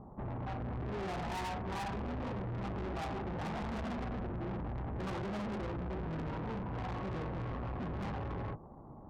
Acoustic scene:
restaurant